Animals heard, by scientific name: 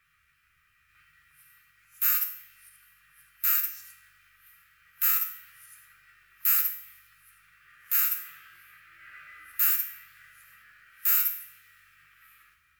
Ephippiger diurnus